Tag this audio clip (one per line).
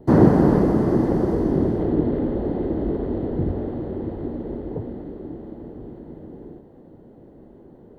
dive
underwater